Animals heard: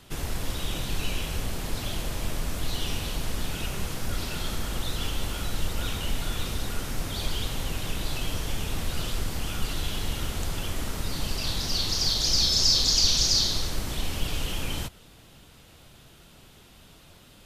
American Crow, Ovenbird, Red-eyed Vireo